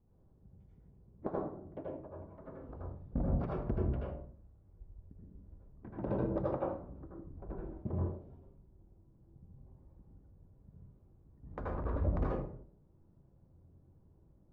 Wood Door Open and Close
wooden door opened and closed several times